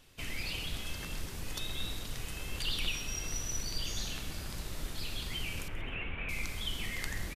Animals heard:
Black-throated Green Warbler, Red-breasted Nuthatch, Red-eyed Vireo, Rose-breasted Grosbeak